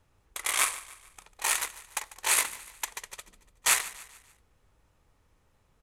mySounds EBG Guillerme
Sounds from objects that are beloved to the participant pupils at the Escola Basica of Gualtar, Portugal. The source of the sounds has to be guessed.
Escola-Basica-Gualtar, mySounds, Portugal